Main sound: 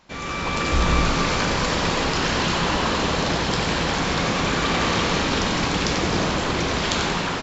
pump